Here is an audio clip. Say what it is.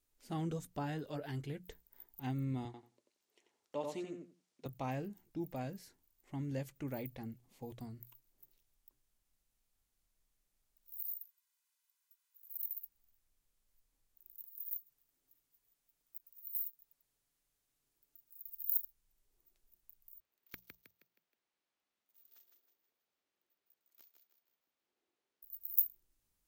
Payal Anklet Jewelery
Some jewellery sounds
Anklet, Jewellery, Payal